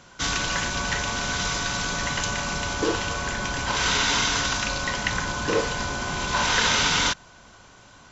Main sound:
pump